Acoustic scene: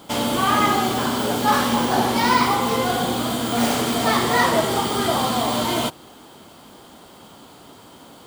cafe